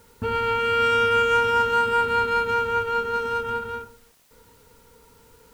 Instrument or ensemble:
contrabass